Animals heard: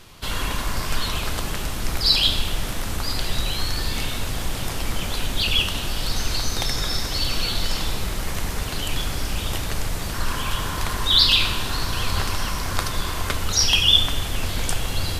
Black-throated Blue Warbler, Eastern Wood pewee, Indigo Bunting, Red-eyed Vireo, Wood Thrush, Yellow-bellied Sapsucker